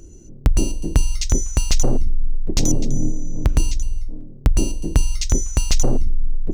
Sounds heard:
drum kit, percussion, musical instrument, music